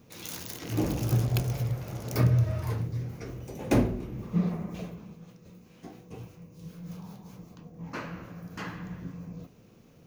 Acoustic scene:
elevator